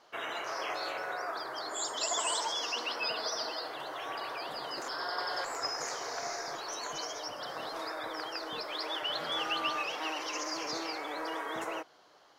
Field recording of British countryside in peak summer time. Recording taken near Allendale Common in Northern England using a Marantz flash recorder and a Rode NT1A microphone. The recording has been edited extensively from the original.